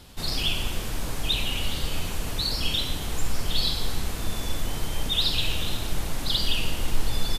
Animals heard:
Black-capped Chickadee, Red-eyed Vireo